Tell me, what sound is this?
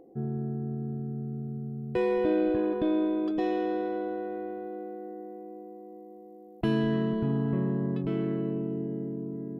frozen fjords only guitar
Soundtrack guitar stems from frozen fjords song. This is dry guitar recording (with no FX)
THANK YOU!
Paypall:
guitars, gloom, agony, rock, tragedy, regret, lost, sadness, fall, indie, soundtrack, melancholy, despair, depression, movie, snow, drama, guitar, piano, grief, fjords, mellow, lost-love, desolation, slow